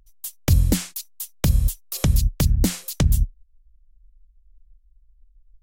On Rd loop 1
Can be used with On Rd Loop 2 to create a simple but decent drum beat.